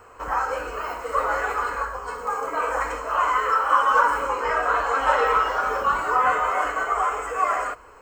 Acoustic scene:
cafe